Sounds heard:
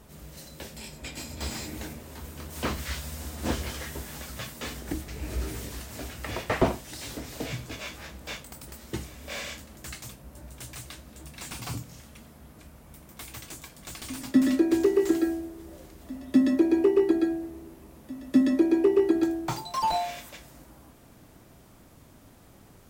cutlery dishes, footsteps, keyboard typing, phone ringing